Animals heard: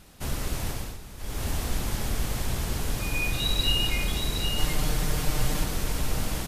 Hermit Thrush